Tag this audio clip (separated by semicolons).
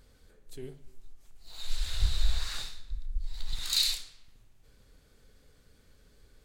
Closing; Curtain; Curtains; Open; OWI; Window